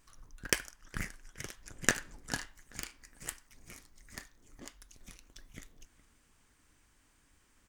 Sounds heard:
chewing and mastication